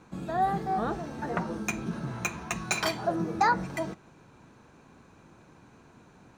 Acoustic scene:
restaurant